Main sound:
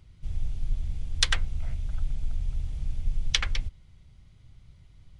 vacuum cleaner